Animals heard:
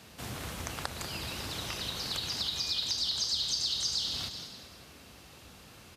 Hermit Thrush, Ovenbird, Red-breasted Nuthatch, Scarlet Tanager